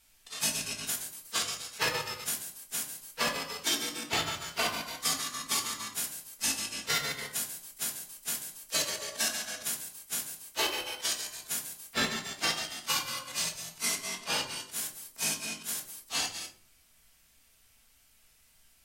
Hi-Hat modular morph